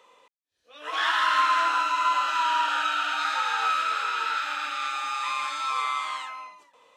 A group of persons standing near 2 different microphones making a fairly long scream.Recorded with a SM 58 and a Behringer B1 via an Mbox (panned in Logic Express -30+30) giving a typical stereo sound.